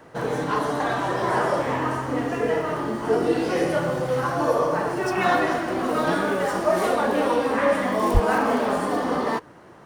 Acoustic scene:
crowded indoor